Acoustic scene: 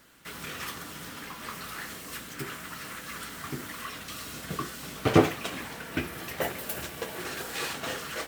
kitchen